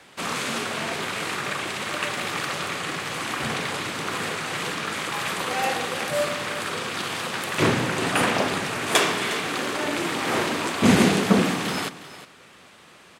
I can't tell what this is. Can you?
Early morning and another sunny day on the Place des Tanneurs in Aix-en-Provence. Shop keepers open their store, restaurants take out the tables and parasols. All the while the water in the fountain quietly keeps running. Nagra ARES-PII+ recorder with the Nagra NP-MICES XY stereo mic.